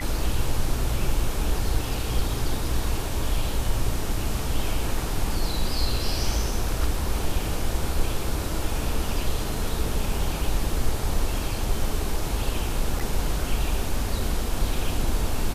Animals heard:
Black-throated Blue Warbler, Red-eyed Vireo